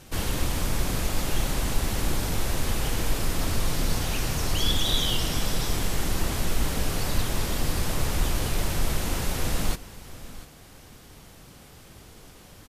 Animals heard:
Nashville Warbler, Olive-sided Flycatcher